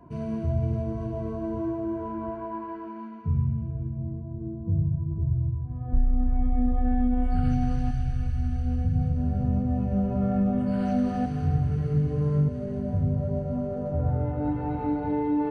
Cyberpunk Urban Walk
This is a soundscape I created for a ballet company of modern dancers. I wanted to create a musical ambient for a dancer to imagine to be in a cyberpunk futuristic scene and walking through a grey atmosphere where big, dark buildings, broken cars, dirty streets and heavy clouds are constantly oppressive. I basically used two synths to make it. Everything was recorded and mastered with Logic 9. The drones in the first part (no rhythms) are made with iZotope Iris. I've put three sounds of blowing wind and a white noise. With Iris you can choose different frequencies on sound samples you put in and play them like drones (forward, backward, both); plus you can add some reverb, delay, distortion. I added Space Design (Logic's reverb designer) to emphasize the effect of drones' motion. Last I used Ohmicide (from Ohm) for a little compression and harmonic distortion. When the rhythm comes in I used another Ohm plugin called Symptohm. It's a wonderful synth for drums, bass and pads.
ambient, atmosphere, ballet, dancing, dark, deep, drone, grey, modern, pad, sound-design, soundscape